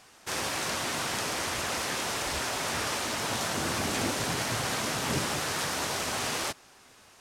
Heavy Rain,
recorded with a AKG C1000S
lightning, wind, strike, storm, thunderstorm, ambience, rainstorm, heavy, field-recording, drip, thunder-storm, weather, raining, nature, water, ambient, rain, shower, rolling-thunder, thunder